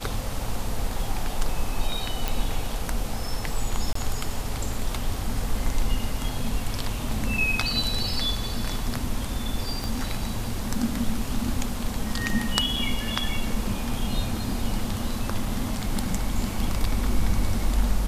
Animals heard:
Hermit Thrush, Pileated Woodpecker